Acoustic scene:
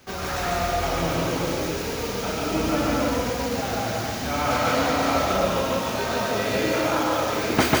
restaurant